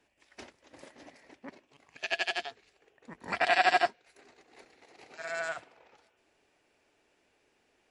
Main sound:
sheep or goat bleat